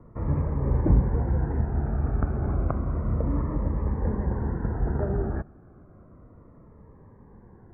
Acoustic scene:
residential area